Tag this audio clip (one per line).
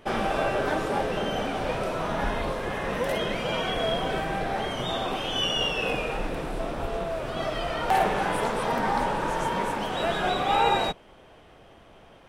ambiance
valuev
holyfield
boxing
crowd